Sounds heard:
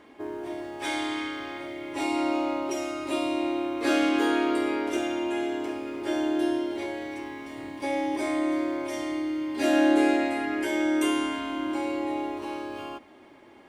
harp, musical instrument, music